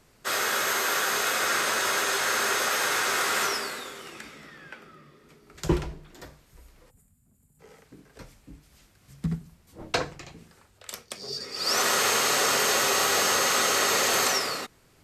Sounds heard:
vacuum cleaner